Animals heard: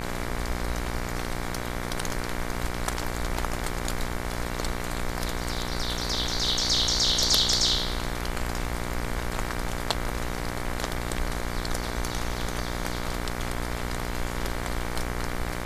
Ovenbird